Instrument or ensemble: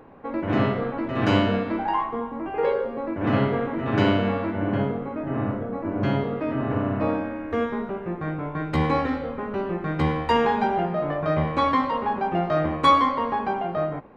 solo piano